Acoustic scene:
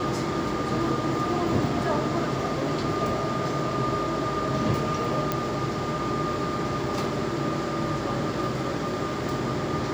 subway